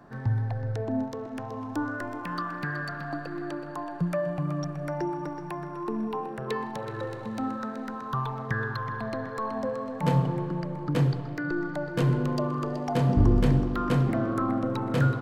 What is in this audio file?
Midnight Landing *Unfinished*
120BPM
*The complete version will bring the synths back a little and allow the percussion more presence, while also being full and complete, some sections are noted to change.*
There has been a big gap from my last upload till now, I was hoping to release something more full and complete although got caught up in my studies, So I thought I would release the unfinished version of my Death Stranding inspired Track. Props to LowRoar and Iceland for the initial inspiration.
Kojima, Sci-fi, Ambient, Music, DeathStranding, Space, Orchestra, Icelandic, violin, LowRoar, concert, video-game, Future, Harmonics, Explore, hope, Electronic, apocalypse, DontBeSoSerious, Ambience, Melody, Fiction, beyond, Piano